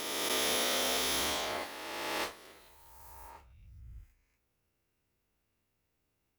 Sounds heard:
vacuum cleaner